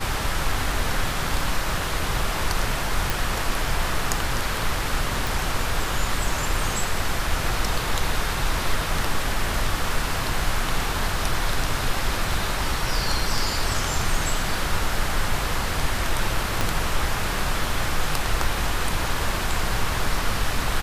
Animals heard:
Black-throated Blue Warbler, Blackburnian Warbler